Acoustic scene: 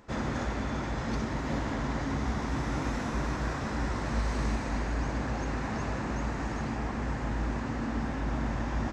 residential area